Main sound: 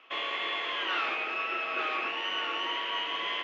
pump